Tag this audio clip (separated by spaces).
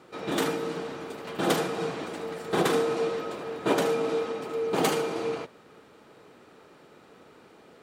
percussive pile-driver construction industrial outdoors